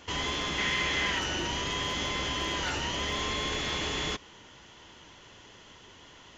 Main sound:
pump